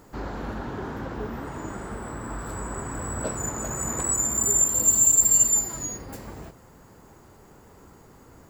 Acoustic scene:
street